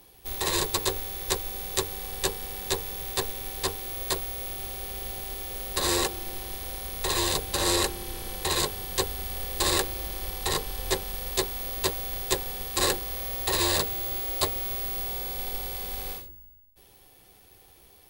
Apple IIe Computer Boot and Load a ProDOS 5.25" Disk
This is an Apple IIe computer booting and loading a ProDOS System 5.25" disk on a DuoDrive disk system. Recorded with a Zoom H4N.